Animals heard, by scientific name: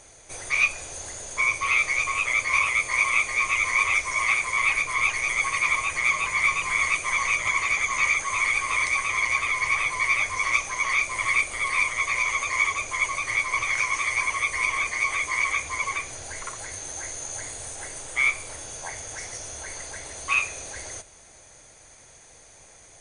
Boana albomarginata, Leptodactylus notoaktites, Phyllomedusa distincta